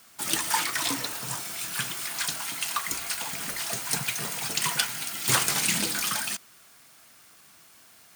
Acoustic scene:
kitchen